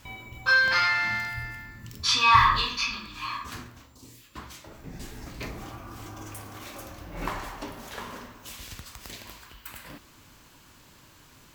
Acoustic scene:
elevator